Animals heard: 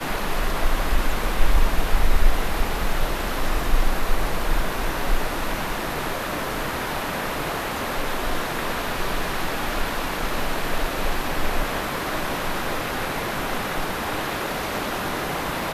American Pipit